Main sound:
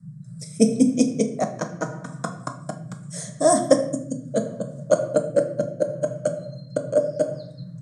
laughter